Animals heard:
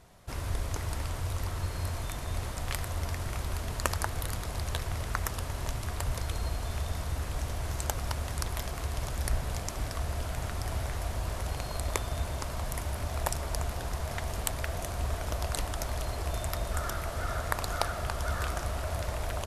American Crow, Black-capped Chickadee